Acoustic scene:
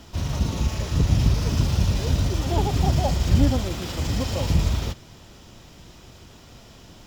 residential area